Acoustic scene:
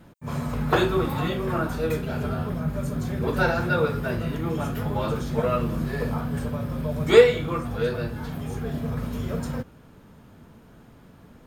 restaurant